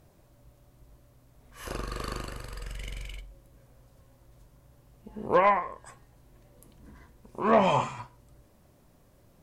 Sonidos de quejidos, cansancio, esfuerzo y demas
various sounds made after running or lifting something heavy o feeling releived
breath-out, panth, tired